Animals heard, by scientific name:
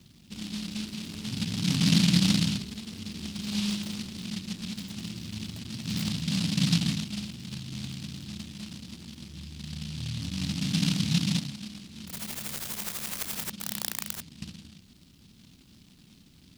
Parnassiana parnassica